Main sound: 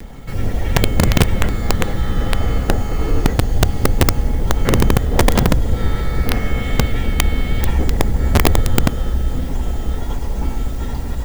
mosquito